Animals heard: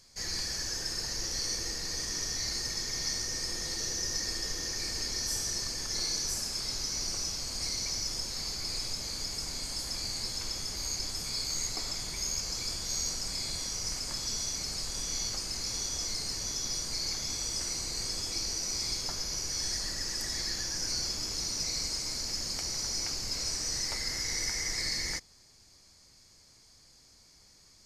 Amazonian Barred-Woodcreeper, Cinnamon-throated Woodcreeper